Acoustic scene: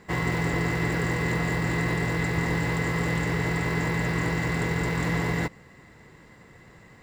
kitchen